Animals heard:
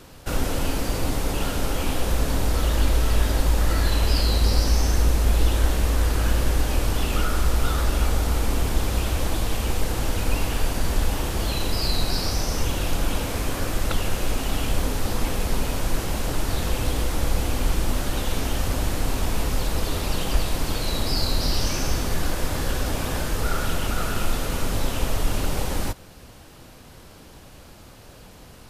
American Crow, Black-throated Blue Warbler, Ovenbird, Red-eyed Vireo